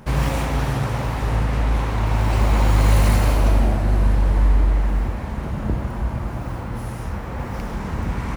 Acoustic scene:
street